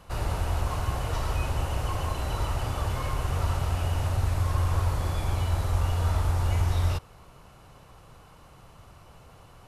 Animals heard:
Canada Goose, Northern Flicker, Red-winged Blackbird